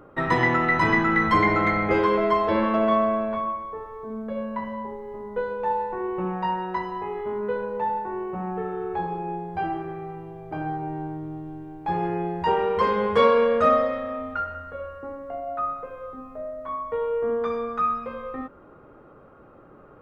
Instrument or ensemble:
solo piano